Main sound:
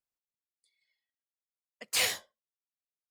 sneeze